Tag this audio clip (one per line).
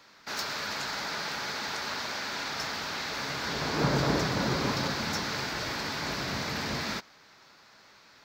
field-recording
thunderstorm
lightning
rain
thunder
weather
rainstorm
wind
nature